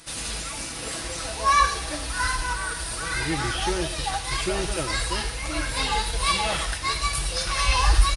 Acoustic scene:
park